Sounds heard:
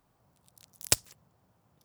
crack